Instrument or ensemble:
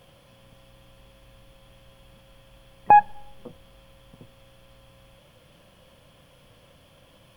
electric guitar